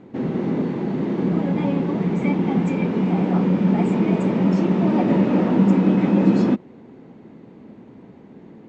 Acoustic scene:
subway